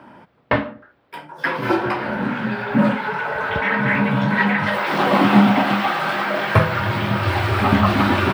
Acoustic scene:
restroom